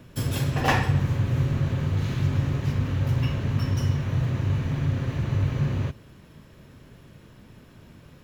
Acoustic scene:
restaurant